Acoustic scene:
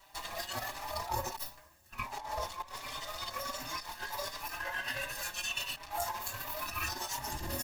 restroom